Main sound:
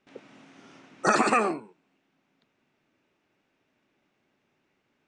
throat clearing